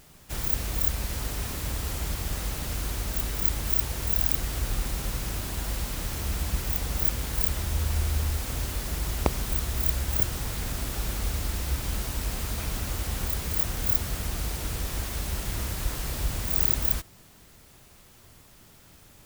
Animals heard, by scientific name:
Modestana ebneri